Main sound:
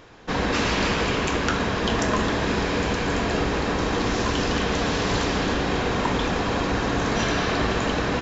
pump